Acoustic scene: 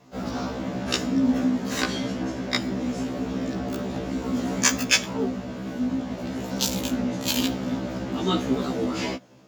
restaurant